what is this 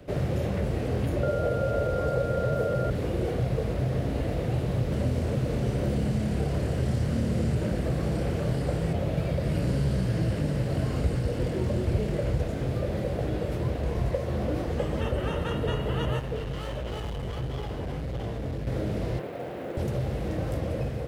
Street Ambience Morocco
Recorded in Agadir (Morocco) with a Zoom H1.
Agadir, ambience, beach, birds, Morocco, roaring, seagul, street, water